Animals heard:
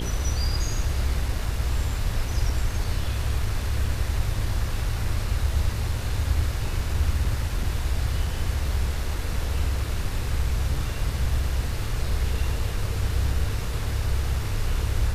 Black-throated Green Warbler, Brown Creeper